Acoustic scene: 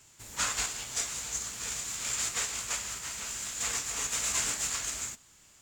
restroom